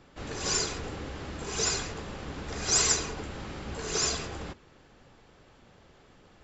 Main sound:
slide rail